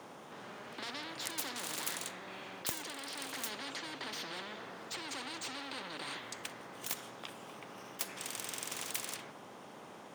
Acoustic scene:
subway station